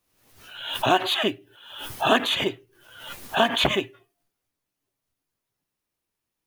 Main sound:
sneeze